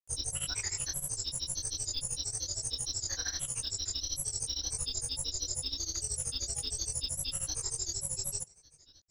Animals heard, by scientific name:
Boana albopunctata